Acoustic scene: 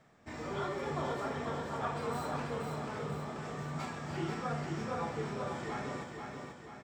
cafe